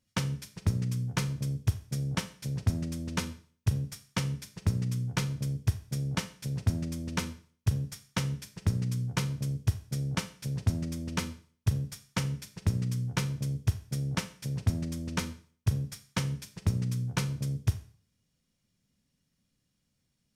Bass loops 050 with drums long loop 120 bpm
120, 120bpm, bass, beat, bpm, dance, drum, drum-loop, drums, funky, groove, groovy, hip, hop, loop, loops, onlybass, percs, rhythm